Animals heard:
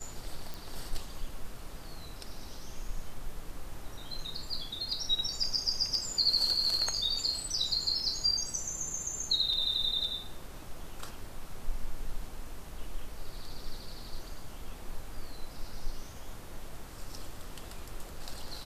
Black-throated Blue Warbler, Dark-eyed Junco, Winter Wren